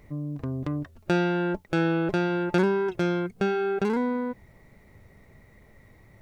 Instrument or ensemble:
acoustic guitar